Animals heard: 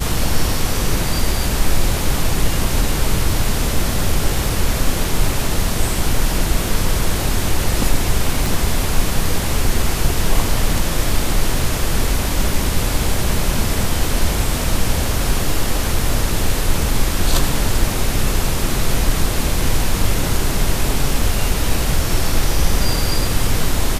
Black-throated Green Warbler